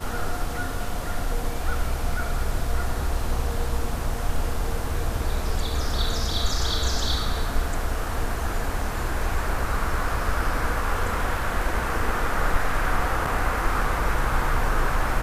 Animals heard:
American Crow, Ovenbird